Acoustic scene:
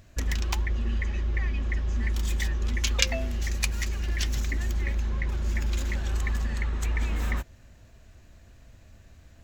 car